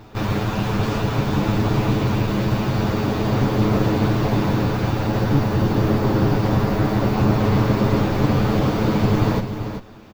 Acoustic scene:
street